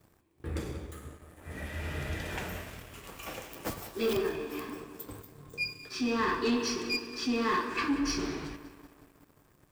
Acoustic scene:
elevator